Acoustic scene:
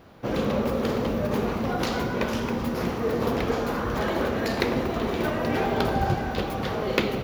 subway station